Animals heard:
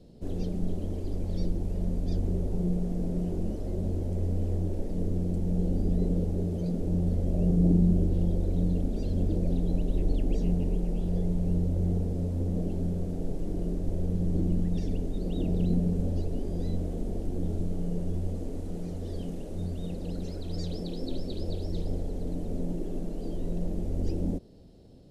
Hawaii Amakihi, Hawaii Elepaio, House Finch